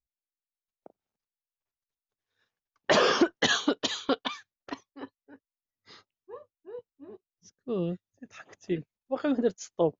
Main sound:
cough